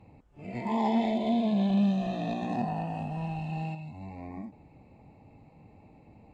Zombie scream
For when a zombie is in pain or dies or even when it is giving you a warning
Multiuse, You, Why, Tags, Still